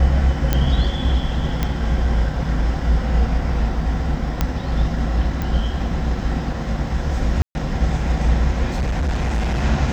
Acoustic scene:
residential area